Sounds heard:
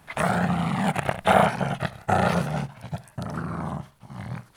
growling, dog, domestic animals and pets, animal